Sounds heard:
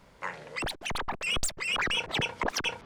scratching (performance technique), musical instrument, music